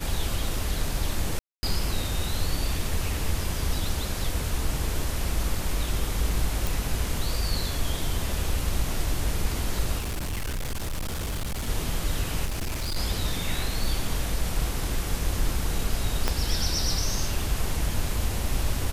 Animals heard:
Black-throated Blue Warbler, Blue-headed Vireo, Chestnut-sided Warbler, Eastern Wood pewee